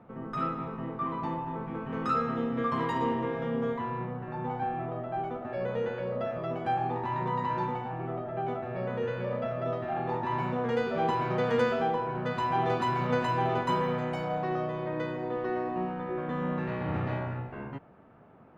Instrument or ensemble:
solo piano